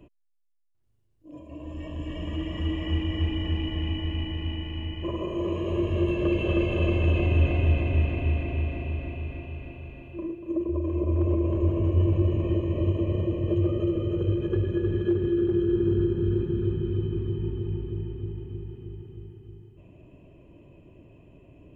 stone singing sample3
stone-sample (see the stone_on_stone sample pack) played through a FOF-synthesis patch in Max/MSp, using IRCAM vowel-resonator parameters, thus making the stone 'sing'
singing, stone, fx, processed